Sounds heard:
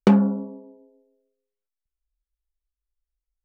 snare drum, drum, percussion, musical instrument, music